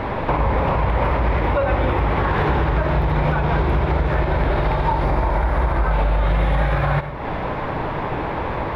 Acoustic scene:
residential area